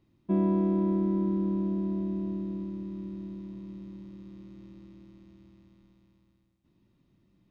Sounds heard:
electric guitar, strum, guitar, plucked string instrument, musical instrument, music